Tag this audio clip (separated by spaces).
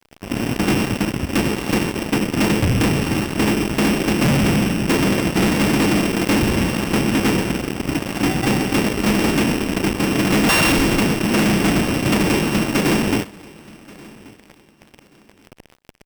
atmosphere bang celebration explosions firework fireworks new-year newyear pyrotechnics